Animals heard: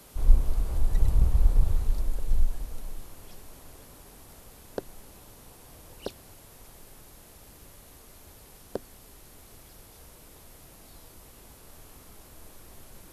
Hawaii Amakihi, House Finch